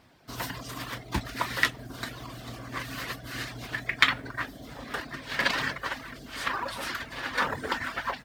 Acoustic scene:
kitchen